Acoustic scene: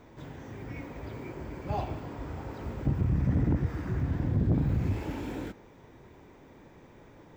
residential area